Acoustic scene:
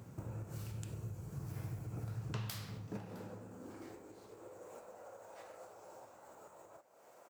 elevator